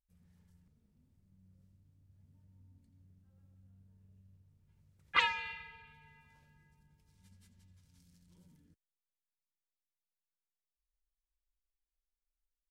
Pipe Reverb
Various claps, hits, sticks and stones recorded into the end of a short 10m length of heavy plastic pipe that was being laid down on my local beach. Recorded using a Zoom H2 - compiled an edited to remove additional noise. Could be useful for sound-effects or convolution reverb.
reverb, sound-effect, hit, pipe, clap, phase, plastic, flange, echo